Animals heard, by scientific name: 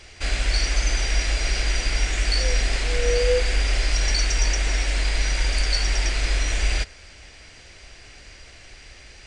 Adenomera marmorata